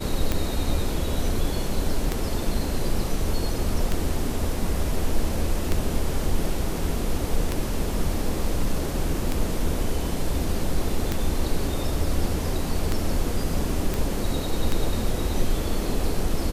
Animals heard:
Hermit Thrush, Winter Wren